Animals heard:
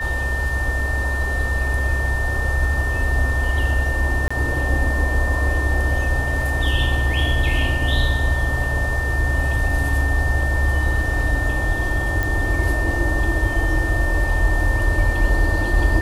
Scarlet Tanager